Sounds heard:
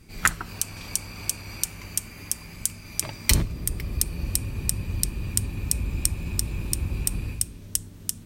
fire